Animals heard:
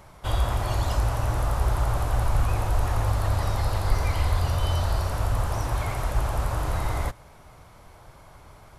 Common Yellowthroat, Wood Thrush